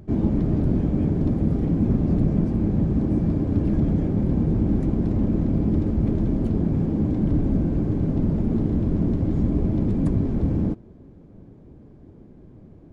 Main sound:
rooster crow